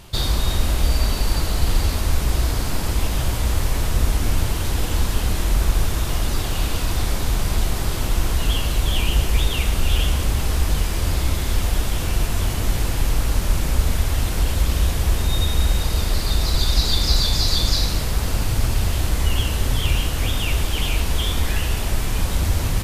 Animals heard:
Ovenbird, Scarlet Tanager, White-throated Sparrow